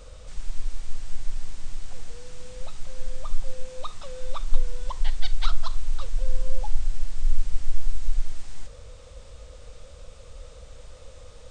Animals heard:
Hawaiian Petrel